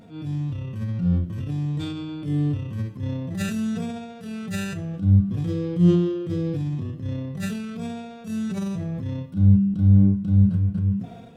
Boogie Guitar loop
The single track of one of the guitar loops that I played.
loop, Guitar, Boogie